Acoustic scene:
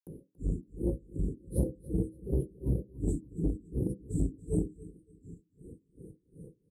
park